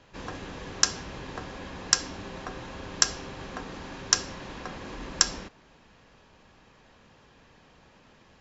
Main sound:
valve